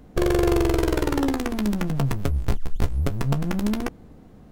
Alternate sine wave created and processed with Sampled freeware and then mastered in CoolEdit96. Mono sample stage six. Sometimes hacky sack Larry would get tired peddling up the ramp on the boardwalk. You can almost see the interaction of the wind in the spokes and the stress on his face right before he keeled over and expired.
hackey, free, synthesis, sack, sac, sample, sine, sound, hacky, larry